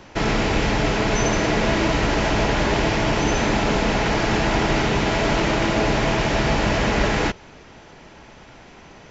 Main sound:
fan